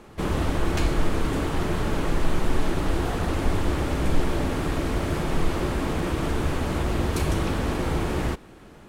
Excruciatingly long and unexpected wait at the drive thru anticipating the return of the capsule via pneumatics.
bank, drive-thru, idlng, tube, waiting